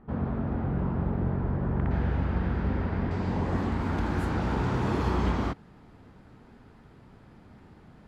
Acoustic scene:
street